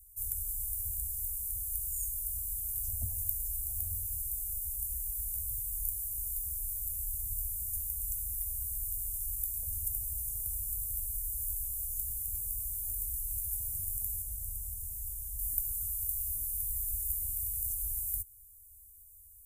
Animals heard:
Common Buzzard